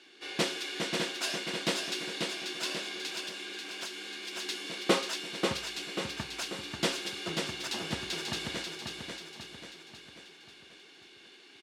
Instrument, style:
drum kit, jazz